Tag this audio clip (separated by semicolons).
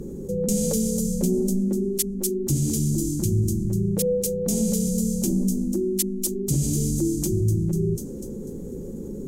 gentle; loop